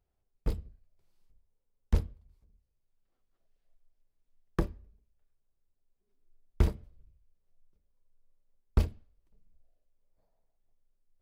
Banging Wall
Just some light hits on doors and walls.